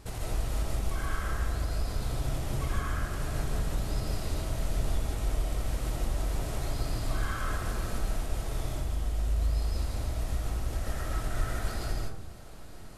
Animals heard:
American Crow, Eastern Phoebe, Red-bellied Woodpecker